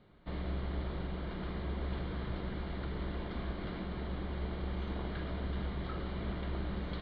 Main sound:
fan